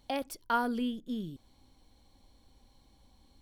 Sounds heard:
female speech and woman speaking, speech, human voice